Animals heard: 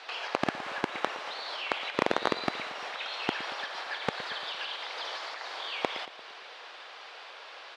Chestnut-sided Warbler, Hermit Thrush, Ovenbird, Pine Warbler, Red-eyed Vireo